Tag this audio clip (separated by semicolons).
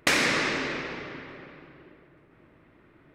shot; Bomb; Boom; studio; game; Bang; Rifle; foley; Explosion; Gunshot; gun